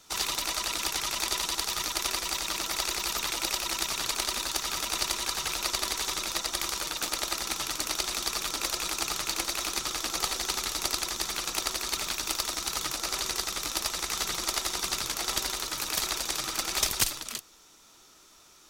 Vanha filmiprojektori Pathe Freres, vm 1905. Projektori pyörii, pyöritetään käsin. Filmi katkeaa lopussa. Lähiääni.
Paikka/Place: Suomi / Finland / Helsinki
Aika/Date: 17.02.1983